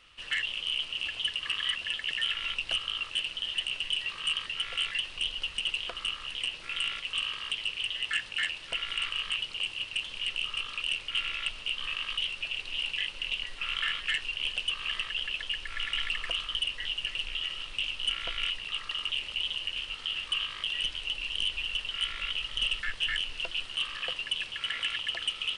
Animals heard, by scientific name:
Boana bischoffi, Scinax perereca, Sphaenorhynchus surdus